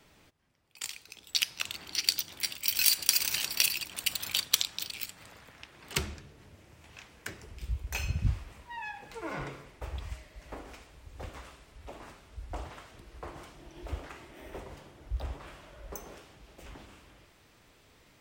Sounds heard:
door open close, footsteps, keychain